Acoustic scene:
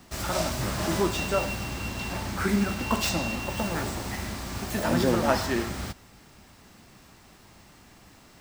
restaurant